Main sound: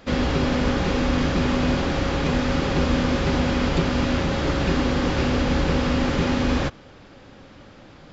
slide rail